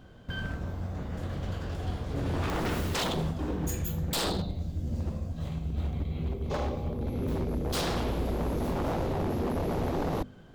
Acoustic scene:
elevator